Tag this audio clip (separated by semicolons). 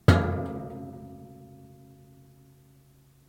Appliance; Bang; Boom; Door; Hit; Metal; Washing-Machine